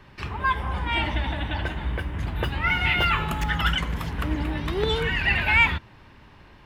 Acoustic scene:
park